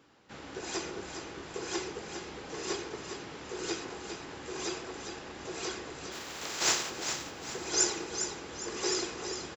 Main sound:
slide rail